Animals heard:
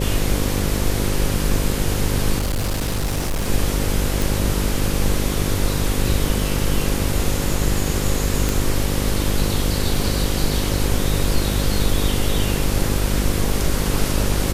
Black-and-white Warbler, Black-throated Blue Warbler, Ovenbird, Veery